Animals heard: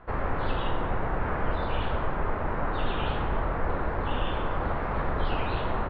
Black-throated Blue Warbler, Ovenbird, Red-eyed Vireo